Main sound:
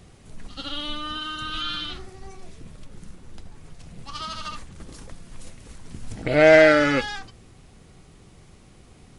sheep or goat bleat